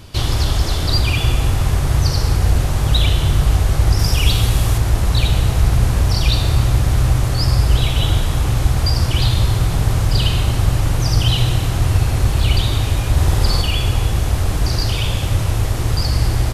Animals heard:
Ovenbird, Red-eyed Vireo